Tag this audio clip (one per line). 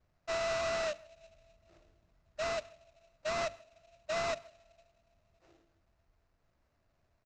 Yle
Steam-train
Train
Field-Recording
Vihellys
Tehosteet
Junat
Rautatie
Soundfx
Suomi
Rail-traffic
Railway
Juna
Yleisradio
Finland
Whistle
Raideliikenne
Trains
Finnish-Broadcasting-Company